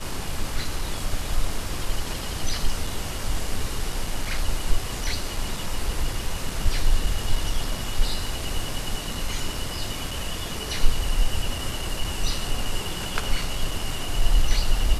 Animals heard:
Black-headed Saltator, Hoffmann's Woodpecker